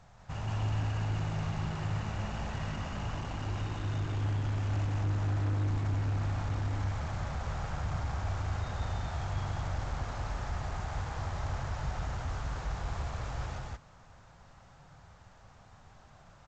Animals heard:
Black-capped Chickadee, Northern Flicker